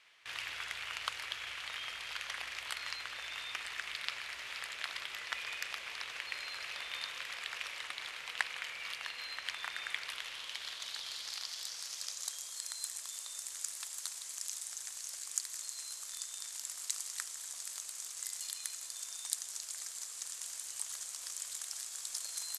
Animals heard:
Black-capped Chickadee, Wood Thrush